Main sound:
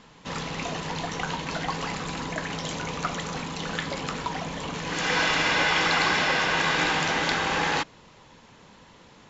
pump